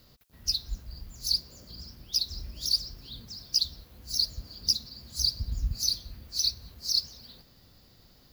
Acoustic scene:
park